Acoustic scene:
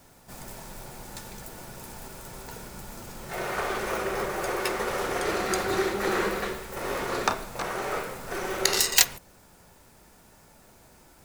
restaurant